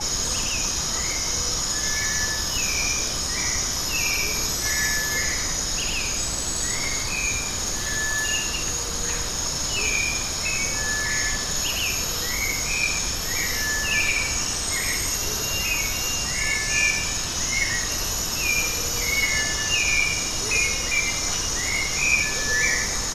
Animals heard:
Amazonian Motmot, Gray-fronted Dove, Hauxwell's Thrush, unidentified bird